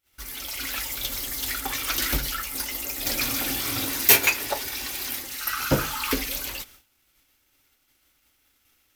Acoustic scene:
kitchen